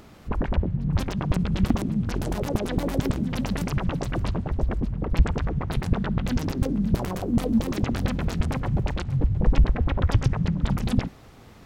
generative modular acid line sequenced with my own custom script that is specialized for non-quantized sort of strings of notes. I mangled the envelope quite a bit though so it just sounds more swingy than anything I guess. Not sure what the BPM would be. Would be better if it were cut up for one-shot sounds maybe